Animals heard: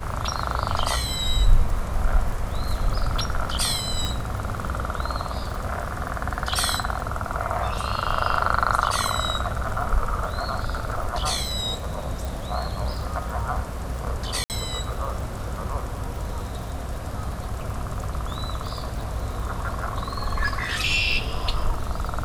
Common Grackle, Eastern Phoebe, Red-winged Blackbird